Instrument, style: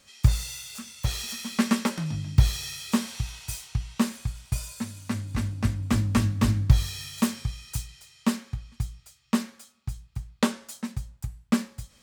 drum kit, rock